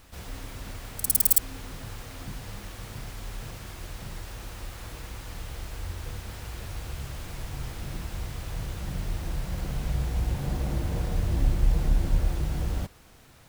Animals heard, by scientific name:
Euthystira brachyptera